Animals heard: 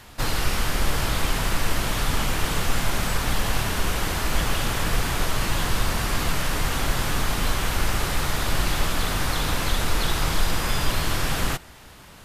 Black-throated Green Warbler, Ovenbird, Red-eyed Vireo